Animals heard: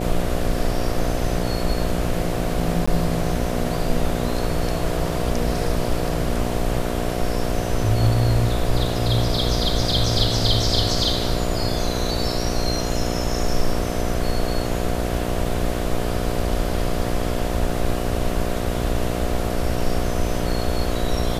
Black-throated Green Warbler, Eastern Wood pewee, Ovenbird, Winter Wren